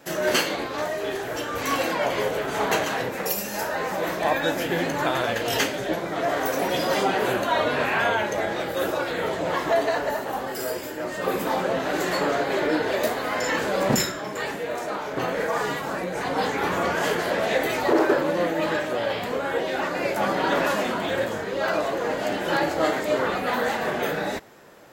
Bill's Cafe in San Jose, California during the busy Sunday brunch time slot.
Simply recorded with my Samsung S8 phone. I was mainly curious to see what the spectrum of frequencies looked like, because it was comically loud in there.
atmo, atmosphere, background-sound, ambiance, kitchen, restaurant, ambient, noise, atmos, soundscape, fx, atmospheric, background, cafe, amb